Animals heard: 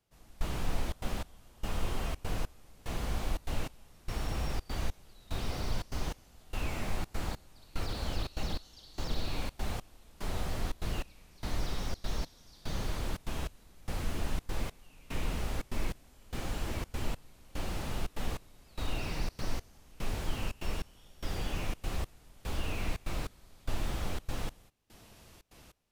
Black-throated Blue Warbler, Black-throated Green Warbler, Blackburnian Warbler, Ovenbird, Scarlet Tanager, Veery